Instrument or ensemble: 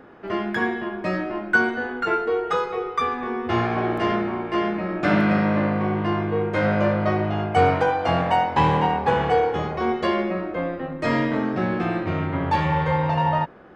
solo piano